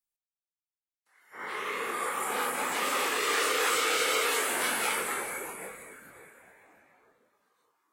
Spaceship Flyby 5
The queer spacecraft soars through deep space, its engines rumbling. If this describes your sound needs you've found the perfect sound! Could also pass as a ambient effect. Made by paulstreching my voice in Audacity. I always appreciate seeing what you make with my stuff, so be sure do drop me a link! Make sure to comment or rate if you found this sound helpful!
alien, aliens, engine, engines, fi, fiction, fly-by, flyby, future, futuristic, outer-space, sci, science, science-fiction, sci-fi, scifi, space, spaceship, starship, ufo